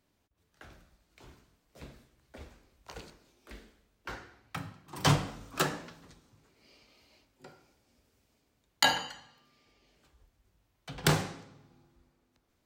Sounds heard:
cutlery dishes, footsteps, microwave